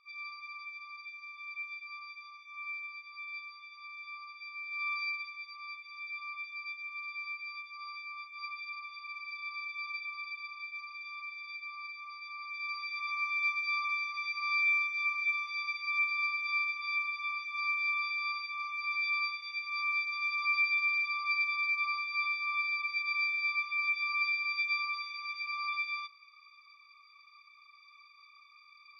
LAYERS 014 - THE YETI-99
LAYERS 014 - THE YETI is an extensive multisample package containing 128 samples. The numbers are equivalent to chromatic key assignment covering a complete MIDI keyboard (128 keys). The sound of THE YETI is one of a beautiful PAD. Each sample is more than minute long and has a sweet overtone content. All samples have a very long sustain phase so no looping is necessary in your favourite samples. It was created layering various VST instruments: Ironhead-Bash, Sontarium, Vember Audio's Surge, Waldorf A1 plus some convolution (Voxengo's Pristine Space is my favourite).
pad, overtones